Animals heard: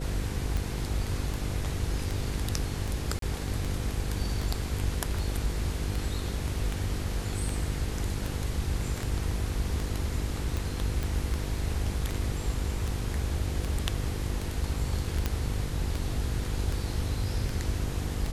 unidentified bird